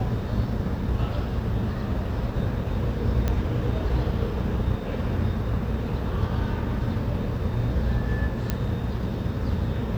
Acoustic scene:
residential area